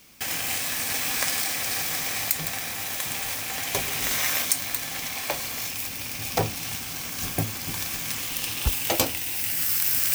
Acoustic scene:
kitchen